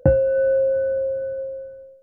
Sound of a singing bowl being hit lightly.
ping, singing, sing, bowl, ding